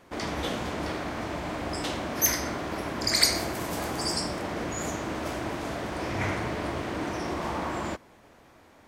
A small group of Common Squirrel Monkeys calling to each other and moving around in an indoor exhibit. Recorded with a Zoom H2.
squirrel-monkey, monkey, movement, cardinal, primates, chirp, field-recording